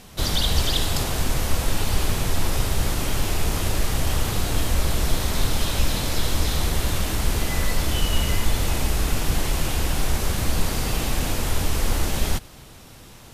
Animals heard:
Hermit Thrush, Ovenbird